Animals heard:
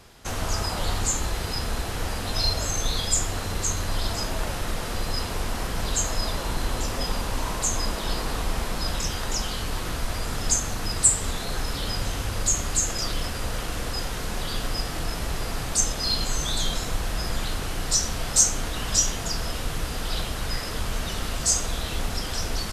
Rufous-capped Warbler